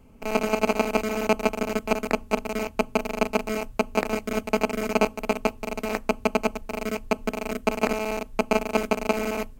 MobilePhone MagneticInt PartII
Second section of an Iphone 4 cycling while attached to a dock, (some kind of unshielded Sony alarm/personal stereo). Recorded with Edirol R-05. Some distortion. Unprocessed. Hotel room ambience. Full version is posted as well.